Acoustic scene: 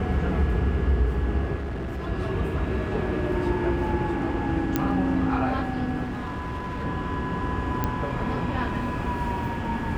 subway